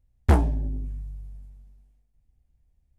pwdrum biggerdruminsidegreen
Mono samples of a small children's drum set recorded with 3 different "sticks". One is plastic with a blue rubber tip that came with a drum machine. One is a heavy green plastic stick from a previous toy drum. The third stick used is a thinner brown plastic one.
Drum consists of a bass drum (recorded using the kick pedal and the other 3 sticks), 2 different sized "tom" drums, and a cheesy cymbal that uses rattling rivets for an interesting effect.
Recorded with Olympus digital unit, inside and outside of each drum with various but minimal EQ and volume processing to make them usable. File names indicate the drum and stick used in each sample.